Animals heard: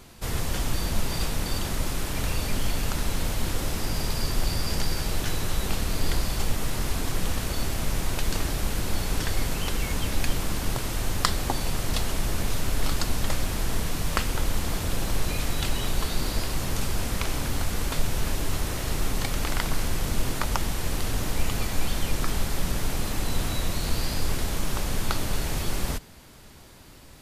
Black-throated Blue Warbler, Blue Jay, Dark-eyed Junco, Swainson's Thrush